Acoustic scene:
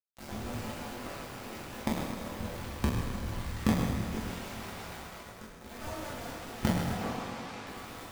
park